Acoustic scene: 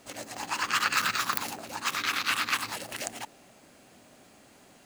restroom